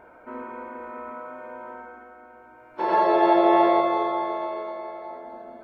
A wacom-tablet live improvisation of a spectral-analysis of piano chords